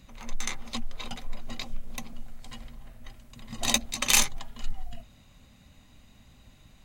letting wooden beads fall down metal bars (a baby toy)
one in a series of recordings taken at a toy store in palo alto.
clinking, falling, metal, toy, toy-store, tumbling, wooden-beads